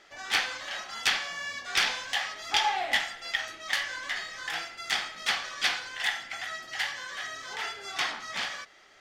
Bastoners UAB - Mercat St Andreu
Group of young bastoners from Barcelona university performing traditional stick-dance with the accompaniment of two grallas inside the market of Sant Andreu during the main festivities of the district. November 2013. Zoom H2.